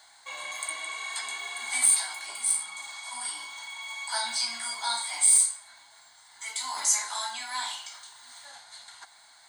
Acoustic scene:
subway